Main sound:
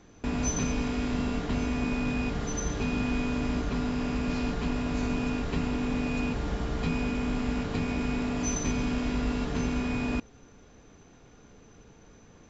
slide rail